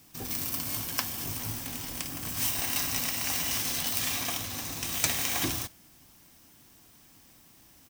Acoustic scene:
kitchen